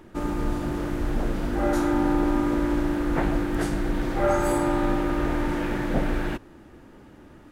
sagrada familia - 21h
Recording of the 21h bell ring of Sagrada Familia church in Barcelona. Recorded at a bedroom in the 6th floor of a building close to the cathedral at April 25th 2008, using a pair of Sennheiser ME66 microphones in a Tascam DAT recorder, using a XY figure.
alreves, 21h-bell, church-bell, Spain, programa-escuta, field-recording, Barcelona, sagrada-familia